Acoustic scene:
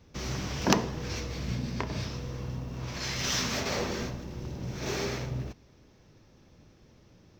elevator